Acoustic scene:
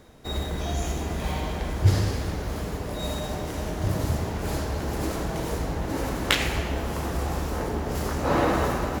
subway station